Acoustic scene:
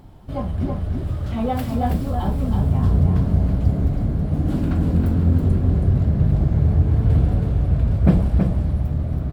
bus